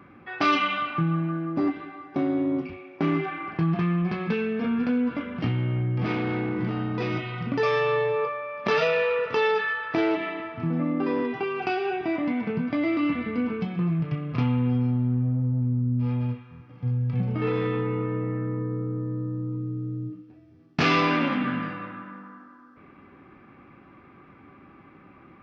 Telecaster midnight Blues st2
This is my second midnight blues improvisation on my hand-made telecaster. Clean signal with reverb, free tempo, Em tonality. Some little bit of lo-fi sound.
Enjoy.
blues, clean, electric, electric-guitar, experimental, free-tempo, guitar, improvisation, lo-fi, melodically, music, reverb, sound, telecaster